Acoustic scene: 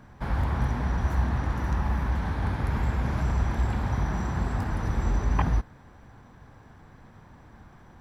street